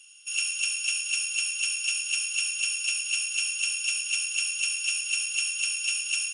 xmas bellis2 120BPM
xmas x-mas merry christmas bell bells carol snow winter holiday holy-night wonderland rudolph jingle chord music loop instrument interlude instrumental stereo trailer effect sfx soundeffect fx noise intro lights santa
Domain, instruments, made, No, Public, required, vst